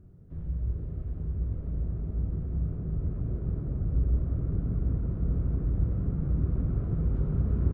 Recording of passing trams made from under the bridge.
First two are made with AB stereo mics pointing towards concrete wall reflection.
Next two are the ORTF stereo pointing towards water.
recorded with Sony PCM-D100